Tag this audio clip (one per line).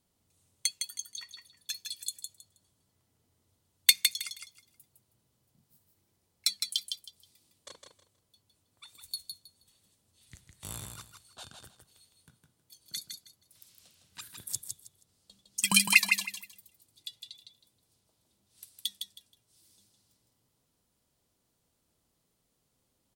bottle
liquor
slosh
sloshing